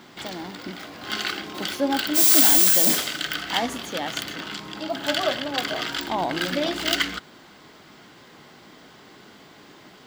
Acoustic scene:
cafe